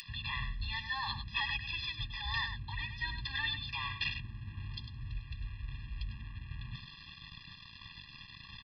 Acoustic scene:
car